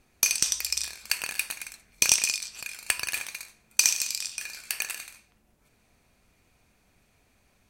Queneau Bombe Peinture38
prise de son fait au couple ORTF de bombe de peinture, bille qui tourne